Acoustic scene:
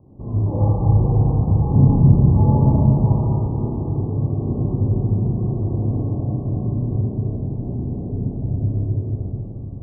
car